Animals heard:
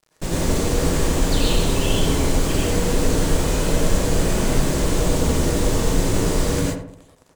Blue-headed Vireo, Red-breasted Nuthatch